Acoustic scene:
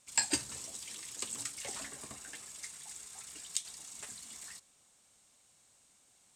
kitchen